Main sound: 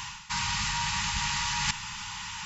fan